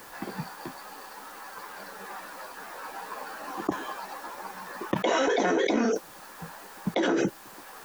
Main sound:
cough